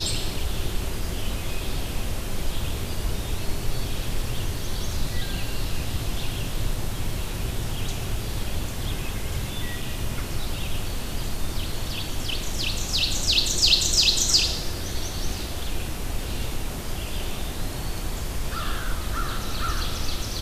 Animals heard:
American Crow, Chestnut-sided Warbler, Eastern Wood pewee, Ovenbird, Red-eyed Vireo, Wood Thrush